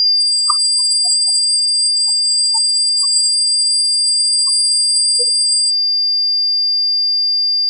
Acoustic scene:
kitchen